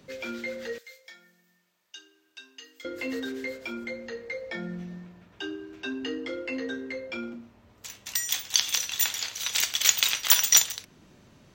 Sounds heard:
keychain, phone ringing